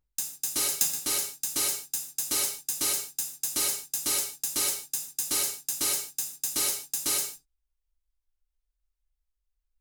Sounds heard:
drum kit, percussion, musical instrument, music